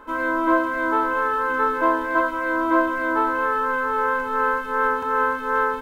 Quilty's 4-Peice Orchestra 4
Similar to #1 but (softer) different in a way. Just another synthy thingy.
ambient, melody, new-age, orchestral, sad